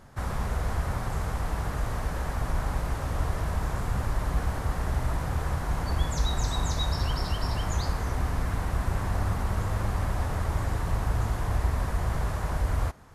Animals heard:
American Goldfinch